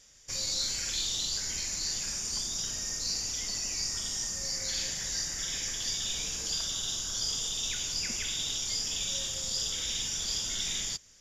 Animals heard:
Black-faced Antthrush, Buff-breasted Wren, Ruddy Quail-Dove, unidentified bird